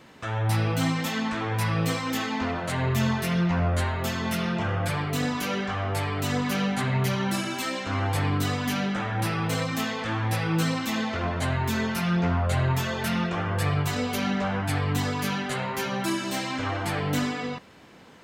Music Loop 110bpm